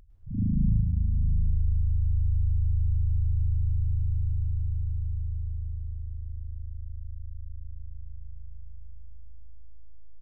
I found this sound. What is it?
LF bass 5
Playing around with FM synthesis. Low frequency tones. Rendered on SoundForge 7
low-frequency, bass